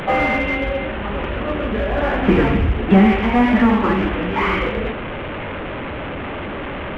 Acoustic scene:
subway station